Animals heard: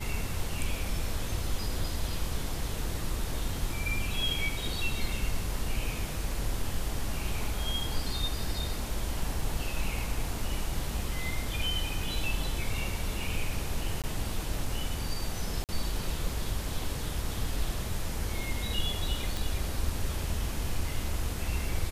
American Robin, Hermit Thrush, Ovenbird